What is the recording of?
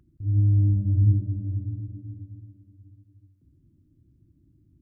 rnd moan2
Organic moan sound
Outdoors, Atmosphere, Creepy, Ambience, Horror